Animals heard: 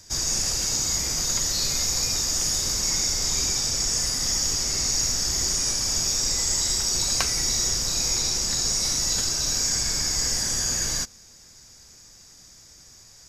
Buff-throated Woodcreeper